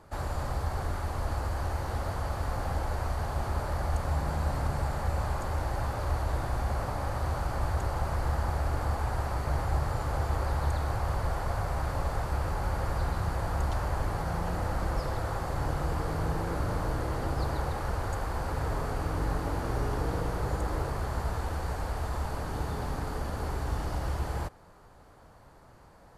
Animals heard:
American Goldfinch